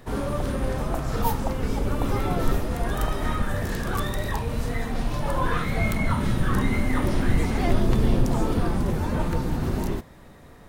0132 Street Miglore
Crowded street. Music in the street, people walking and talking. Traffic. Some wind noise.
20120121
korean, street, field-recording, seoul, voice, korea